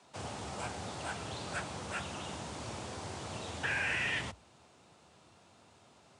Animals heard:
Red-eyed Vireo, Unknown Mammal